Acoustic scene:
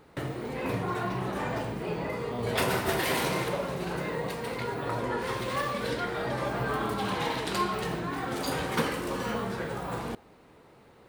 crowded indoor